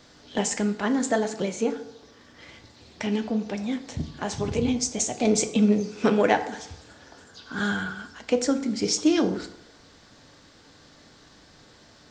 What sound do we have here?
Guacimara Martínez
Record de la Plaça de l'Església
Remembrance of the Church Square
Brossart, Square, Bells, Esglesia, Remembrance, Church, Teacher, Bordils, Campanes